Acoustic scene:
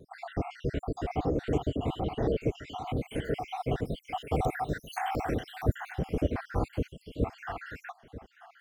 subway